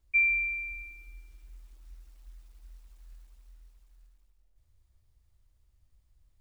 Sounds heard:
piano, keyboard (musical), musical instrument, music